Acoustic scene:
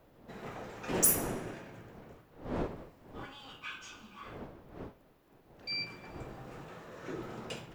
elevator